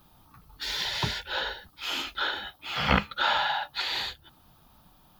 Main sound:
sniff